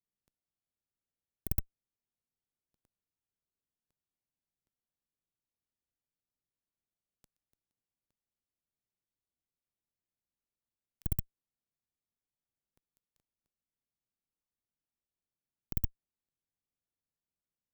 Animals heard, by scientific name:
Poecilimon deplanatus